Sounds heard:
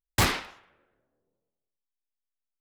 gunshot and gunfire, explosion